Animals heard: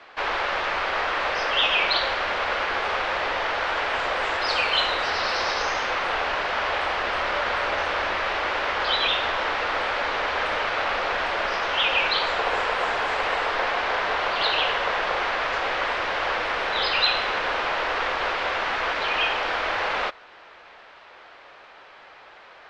Black-throated Blue Warbler, Blackburnian Warbler, Red-eyed Vireo